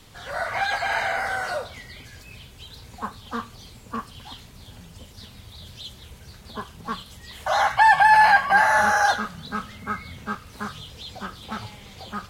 farm rooster duck birds 210410 0063
recording at a farm with lots of animals